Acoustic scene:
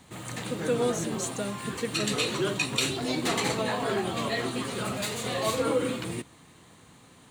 crowded indoor